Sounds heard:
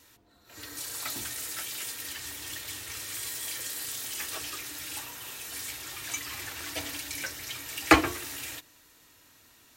cutlery dishes, running water